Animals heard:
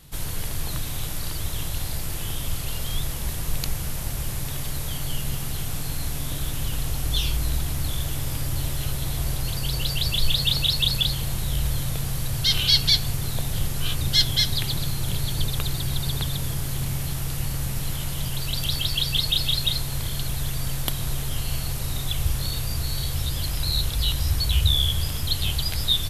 Eurasian Skylark, Hawaii Amakihi, Warbling White-eye